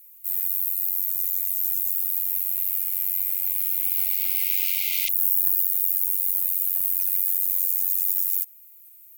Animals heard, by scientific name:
Roeseliana roeselii